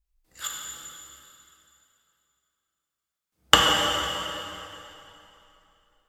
Pickup and put down Mug on a dish
Foley I recorded of a mug that was on top of a dish. The sound is the picking up and putting back down the mug.
dish, pickup